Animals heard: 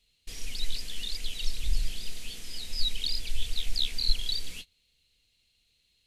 Eurasian Skylark